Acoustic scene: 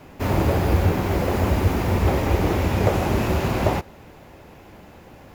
subway station